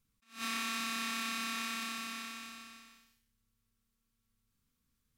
The Future Retro 777 is an analog bassline machine with a nice integrated sequencer. It has flexible routing possibilities and two oscillators, so it is also possible to experiment and create some drum sounds. Here are some.
ride, futureretro, analog, fr-777